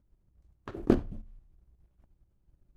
Body falling to floor 5
A body falling hard to a wood floor, natural reverberation present.
collapse, ground, falls, hit, falling, dropping, impact, drop, body, collapsing, floor, fall, collapses